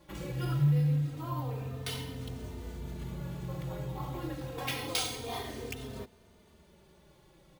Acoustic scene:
cafe